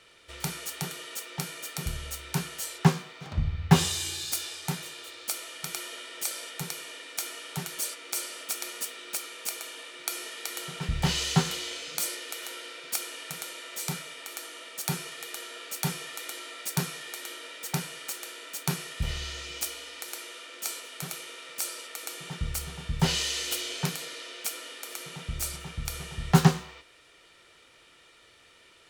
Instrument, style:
drum kit, jazz